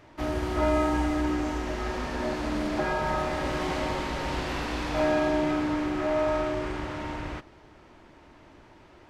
Church Bell 12o'clock + Mass
Church bell ringing 12 o'clock noon, trafic, people, Church bell ringing for mass. Recorded in Luzern Nov. 2011 with Zoom H2 recorder